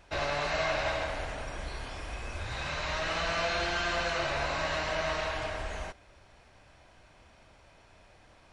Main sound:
power saw